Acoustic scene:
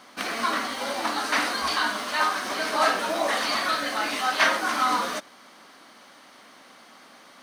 cafe